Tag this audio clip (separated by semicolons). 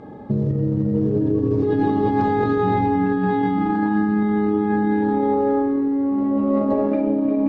installation; ableton; loop2017